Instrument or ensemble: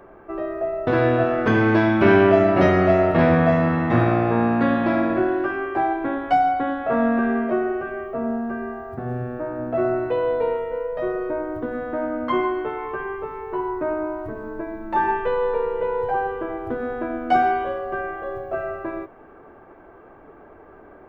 solo piano